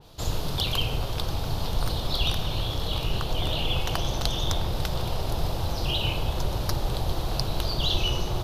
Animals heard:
Black-capped Chickadee, Red-eyed Vireo, Rose-breasted Grosbeak